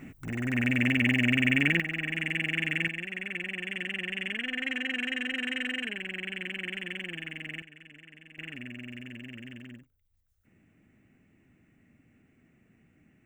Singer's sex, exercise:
male, arpeggios